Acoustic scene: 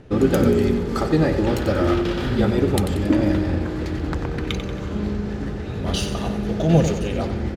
restaurant